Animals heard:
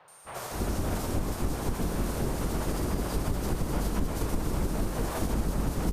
Yellow-rumped Warbler